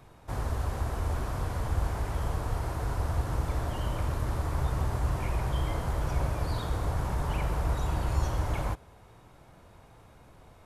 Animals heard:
Gray Catbird